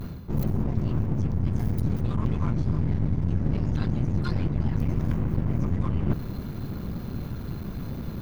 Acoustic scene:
car